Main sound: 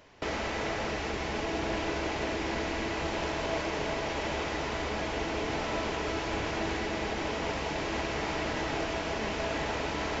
fan